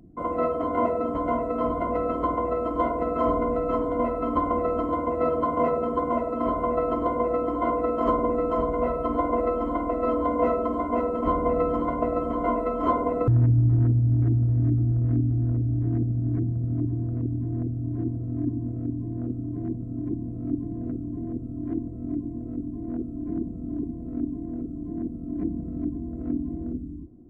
Making weird sounds on a modular synthesizer.
analog, electronic, modular, noise, synth, synthesizer, synth-library, weird